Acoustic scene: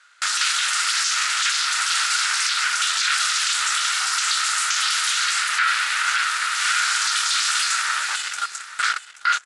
restroom